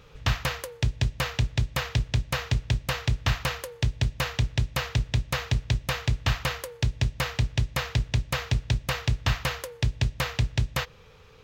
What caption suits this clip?
Dru Drumming 2 (original)
Rap, Jazz, HipHop